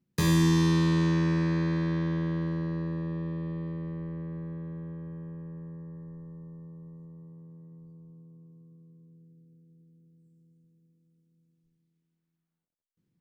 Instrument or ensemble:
harpsichord